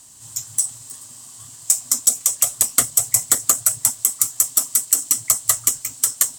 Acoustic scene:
kitchen